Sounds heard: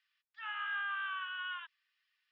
screaming, shout, human voice